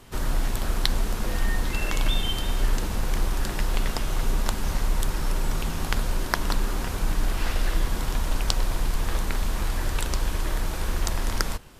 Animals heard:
Hermit Thrush